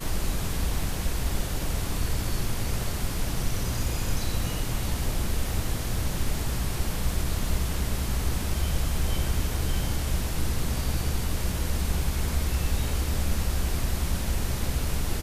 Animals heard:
Black-throated Green Warbler, Blue Jay, Hermit Thrush, Northern Parula